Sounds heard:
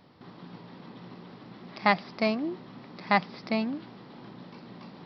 speech, human voice